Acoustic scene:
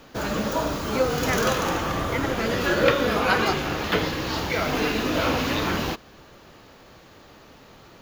crowded indoor